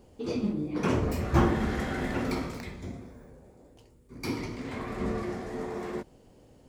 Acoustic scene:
elevator